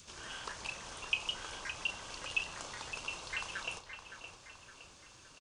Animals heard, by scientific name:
Boana bischoffi, Elachistocleis bicolor, Scinax perereca, Sphaenorhynchus surdus